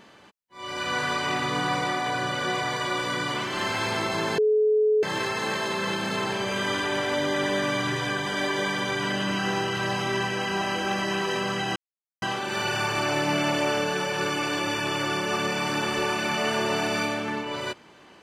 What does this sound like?
An emotional, dramatic burst of movie theme sound.
climax, music, movie, instrumental, orchestral, grand, chord-progression, emotive, ending, ambient, loop, strings, atmosphere, emotional, background, cinematic